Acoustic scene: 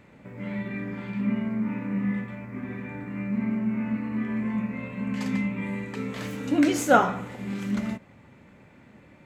cafe